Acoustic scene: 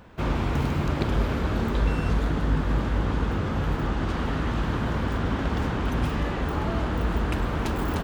residential area